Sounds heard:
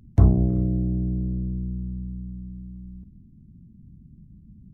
bowed string instrument, musical instrument, music